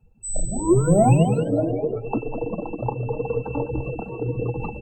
ninebot z10 electric wheel startup JRF contact RXed
Ninebot Z10 electric wheel recorded with Jezz Ryley French stereo contact mics + art audio dual active dbox + sound devices mixpre6
wheel, drive, spinning, EUC, electric, motor, science, future, contact-microphone